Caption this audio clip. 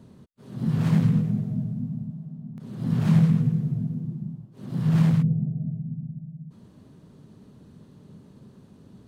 Bronze Dragon Fly
Sound for a bronze-feathers Dragon.